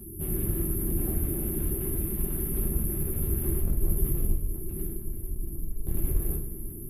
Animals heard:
Hawaii Amakihi